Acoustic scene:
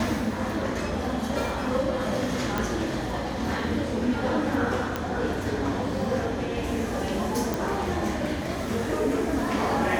cafe